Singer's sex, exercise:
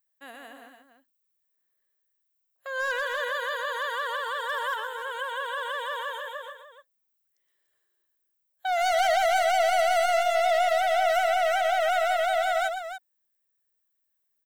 female, long tones